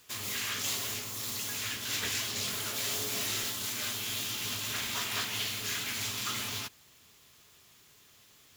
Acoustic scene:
restroom